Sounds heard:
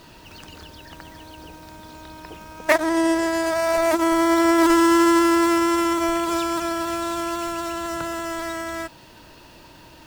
insect, wild animals, animal